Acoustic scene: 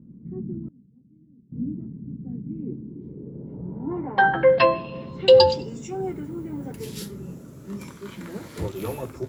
car